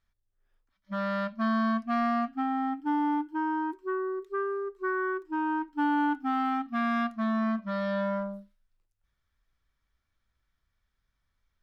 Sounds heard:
wind instrument and woodwind instrument, musical instrument, music